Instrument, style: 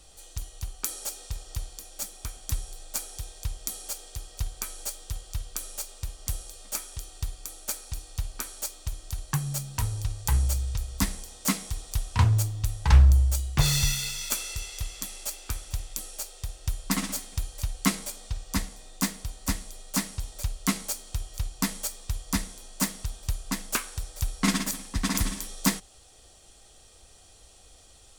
drum kit, latin